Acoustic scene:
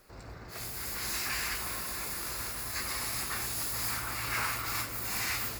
street